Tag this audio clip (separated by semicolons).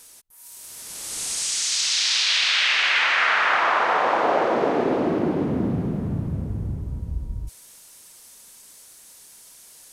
atmosphere; techno